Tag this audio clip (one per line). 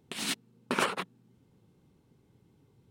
sample
scrape